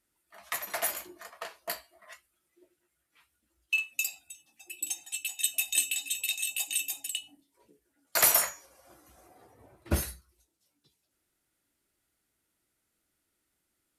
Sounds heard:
cutlery dishes, running water, wardrobe drawer open close